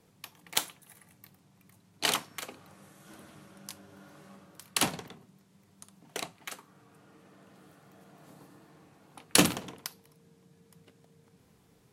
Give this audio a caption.
uPVC Door Opening And Closing
The sound of a upvc front door opening and closing. More of a slam as I let go of the door to shut it.
shut, slam, open, slamming, front, closing, upvc, doors, close, door, plastic, opening